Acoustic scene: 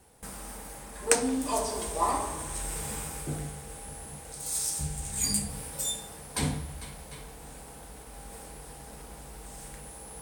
elevator